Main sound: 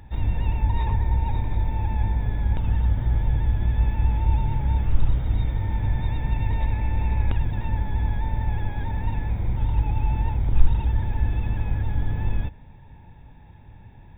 mosquito